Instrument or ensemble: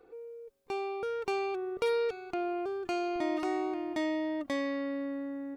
acoustic guitar